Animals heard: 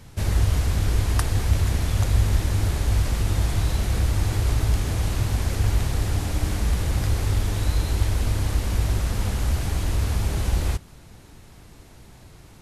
Eastern Wood-Pewee